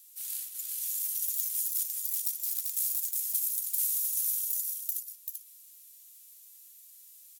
Coins Pouring 06
A simple coin sound useful for creating a nice tactile experience when picking up coins, purchasing, selling, ect.
gaming, Purchase, Realistic, Game, videogame, Gold, indiegamedev, Video-Game, indiedev, Sell, Coin, games, Money, Currency, Coins, videogames, gamedev, sfx, gamedeveloping